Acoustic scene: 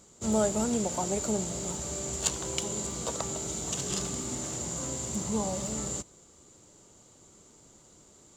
cafe